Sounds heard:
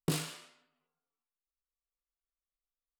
snare drum, drum, percussion, musical instrument, music